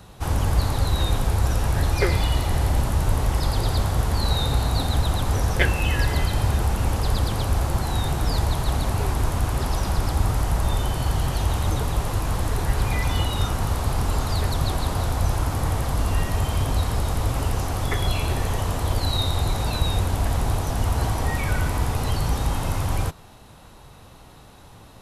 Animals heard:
American Goldfinch, Red-winged Blackbird, Wood Thrush